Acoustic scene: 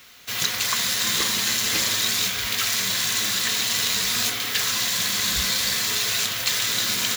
restroom